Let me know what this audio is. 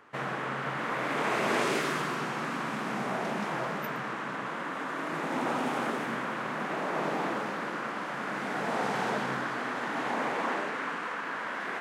VHCL S Coldwater StopAndGo 001
I recorded stop and go traffic on Coldwater Canyon one morning on my way to work. Nice variation of traffic that's moving and traffic that's just stopped and idling. Could be used for freeway traffic jams, etc.
Recorded with: Sound Devices 702t, Beyer Dynamic MC930 mics
stop-an-go, vehicles, freeway, cars, highway, traffic-jam, city, traffic, jam